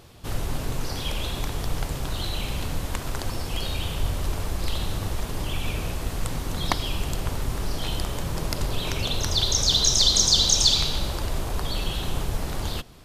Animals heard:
Ovenbird, Red-eyed Vireo